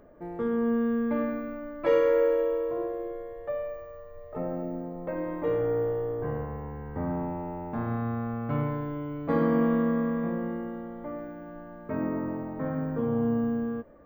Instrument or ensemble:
solo piano